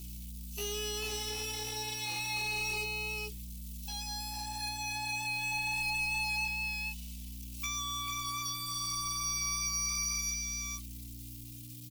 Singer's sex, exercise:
female, long tones